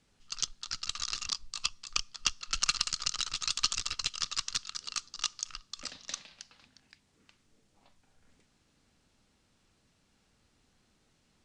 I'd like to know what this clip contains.
Nutshake DRY
This is me shaking 5 hazelnuts in my hands. Sounds a bit like dice. There is a processed version of this raw recording as well.
hand, nut, percussion, hazelnut, dry, hands, dice, nuts, shake